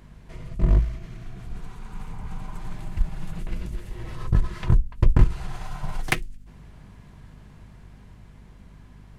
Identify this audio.
rustle.box-changes 1
recordings of various rustling sounds with a stereo Audio Technica 853A
box, break, cardboard, crash, tension